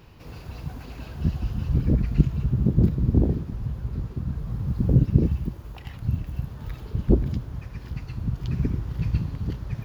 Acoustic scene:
park